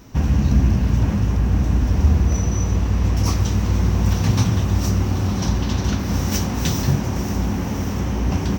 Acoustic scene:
bus